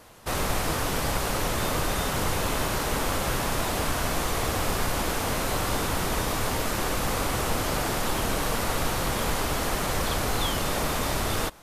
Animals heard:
Mountain Chickadee